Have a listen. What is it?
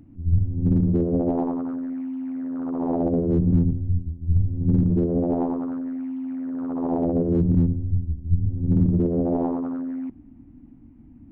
Patch2a 10s mono
Part of a little private dare with user gis_sweden.
This is my challenge to him.
Patch created with one sine oscillator doing FM on a low pass filter and an LFO at 0.25Hz also modulating the filter.
I specified the sound to be 10s long, but just realized that this will not be loopable. Will upload also a longer version which will be loopable.
filter-FM, kamiooka, modular, synth, virtual-modular, VST, VST-modular